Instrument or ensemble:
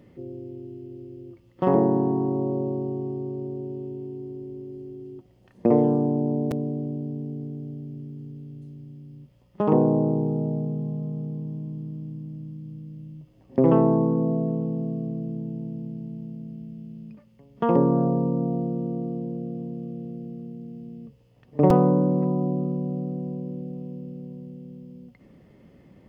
electric guitar